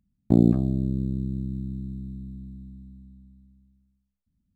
First octave note.
bass, multisample